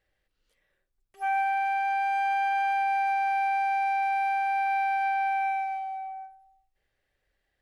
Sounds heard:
wind instrument and woodwind instrument, musical instrument, music